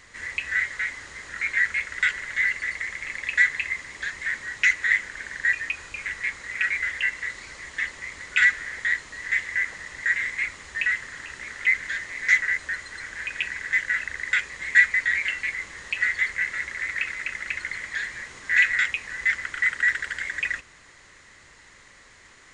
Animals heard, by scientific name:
Boana bischoffi, Sphaenorhynchus surdus